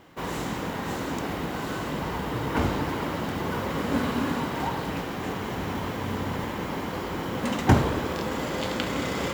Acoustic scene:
residential area